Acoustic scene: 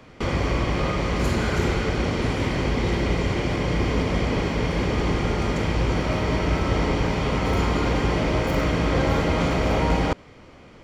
subway station